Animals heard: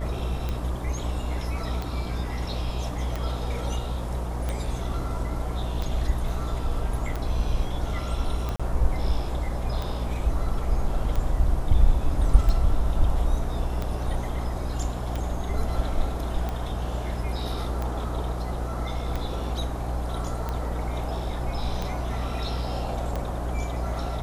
American Robin, Canada Goose, Common Grackle, Red-winged Blackbird, unidentified bird